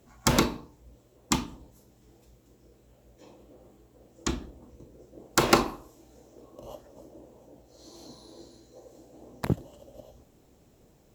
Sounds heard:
door open close, light switch